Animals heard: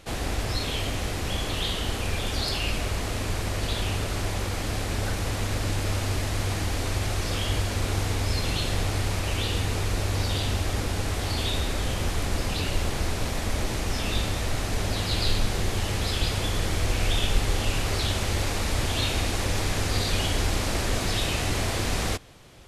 Red-eyed Vireo, Scarlet Tanager